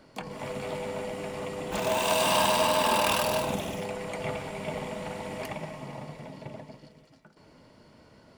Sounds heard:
engine, drill, mechanisms, power tool, tools